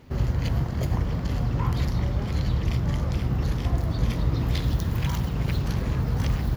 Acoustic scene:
park